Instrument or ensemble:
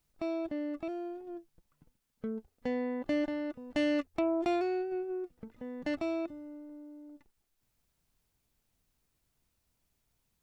acoustic guitar